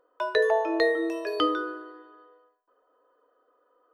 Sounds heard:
ringtone, telephone, alarm